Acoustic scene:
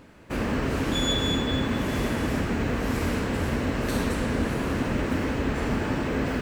subway station